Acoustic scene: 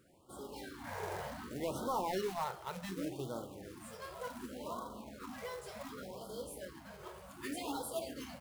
cafe